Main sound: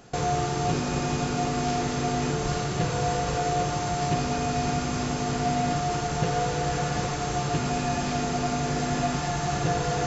slide rail